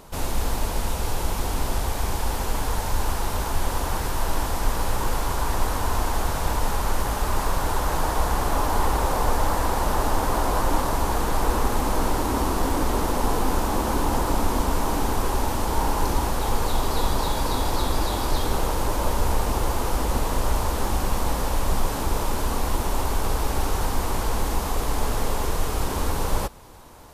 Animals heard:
Ovenbird